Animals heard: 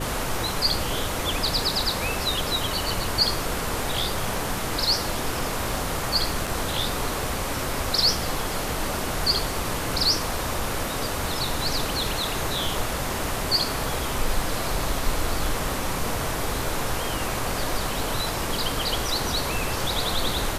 Dusky Flycatcher, Fox Sparrow